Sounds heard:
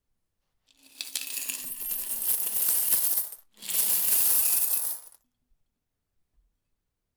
coin (dropping), domestic sounds and home sounds